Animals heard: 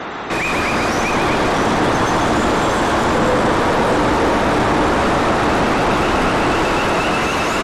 Roadside Hawk, Steely-vented Hummingbird